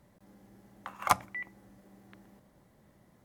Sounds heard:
telephone, alarm